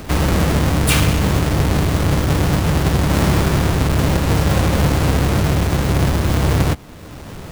Two minutes of industrial sounds recorded in factory.
Two hours more of this recording available on request.